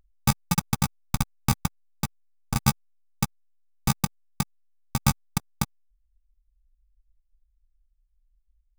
Digital glitch sound I made using white noise, reaper and some effects